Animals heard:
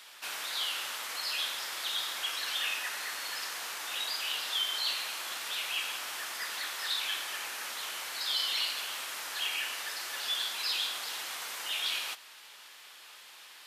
American Robin, Black-throated Green Warbler, Blue-headed Vireo, Red-eyed Vireo